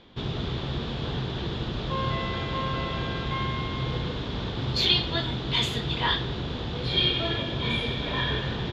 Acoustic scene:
subway